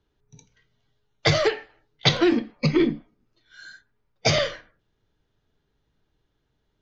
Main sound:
cough